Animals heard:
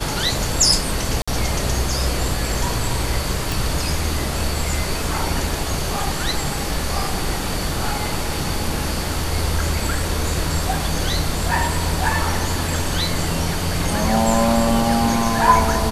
Azara's Spinetail